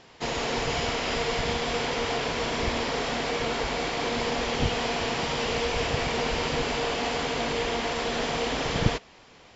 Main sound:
fan